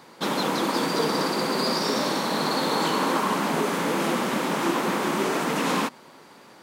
20160818 saluzzo.morning.02
Morning ambiance in a medium-sized Italian city (Saluzzo, Piemonte), including dog barkings, bird callings, bangs, traffic hum, wing flutterings. Recorded in downtown Saluzzo (Piamonte, N Italy), using PCM-M10 recorder with internal mics
Alpine-swift, ambiance, birds, city, Collared-dove, field-recording